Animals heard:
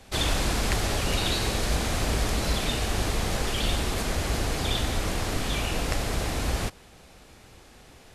Red-eyed Vireo